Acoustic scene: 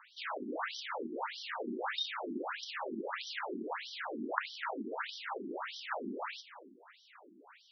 residential area